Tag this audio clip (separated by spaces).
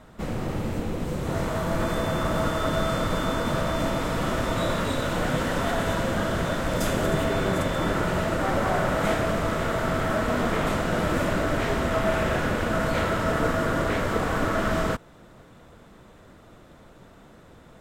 Airport ambience environment field-recording people relaxing ttsvoice voice